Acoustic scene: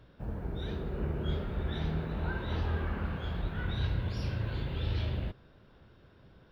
residential area